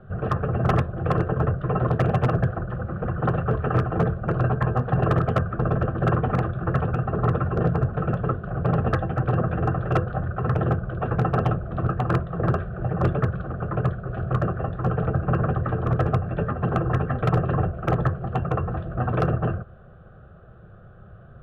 SE MACHINES MILL's mechanism 06 - other perspective
One of the machines in watermill.
rec equipment - MKH 416, Tascam DR-680
factory, industrial, machine, machinery, mill